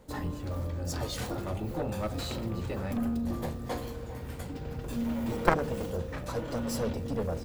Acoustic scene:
restaurant